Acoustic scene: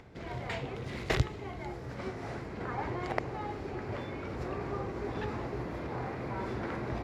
crowded indoor